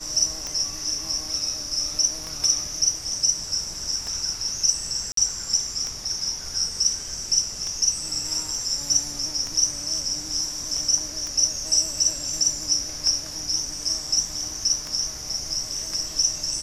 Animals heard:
Black-faced Antthrush, Red-bellied Macaw, Thrush-like Wren